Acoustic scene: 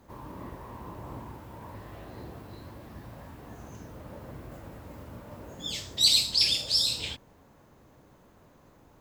park